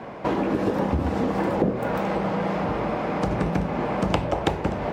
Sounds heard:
keyboard typing